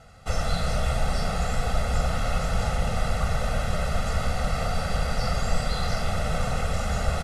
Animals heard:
Orange-billed Nightingale-Thrush